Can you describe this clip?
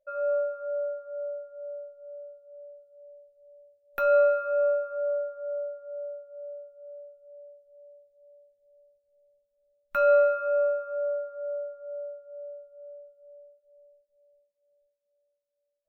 Bruit d'un verre à pied.
Noise of a glass.
ding, dong, glass, son, sound, verre